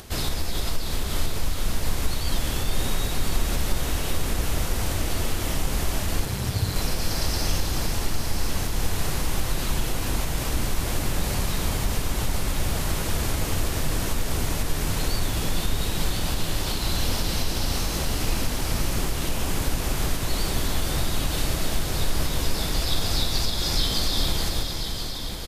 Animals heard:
Black-throated Blue Warbler, Eastern Wood pewee, Ovenbird